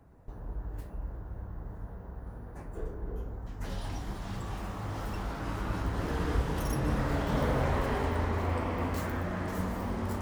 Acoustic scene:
elevator